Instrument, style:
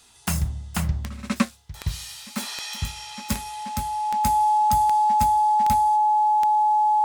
drum kit, rock